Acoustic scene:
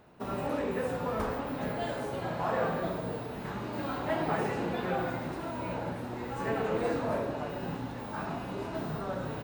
crowded indoor